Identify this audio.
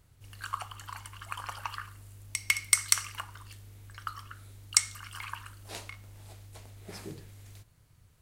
Paintbrush being cleaned in a jar - faster version
paintbrushes, painting, jar